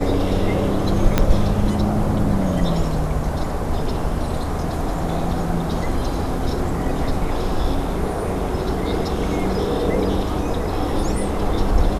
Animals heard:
Brown-headed Cowbird, Red-winged Blackbird